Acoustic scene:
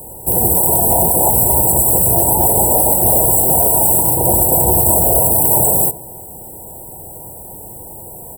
kitchen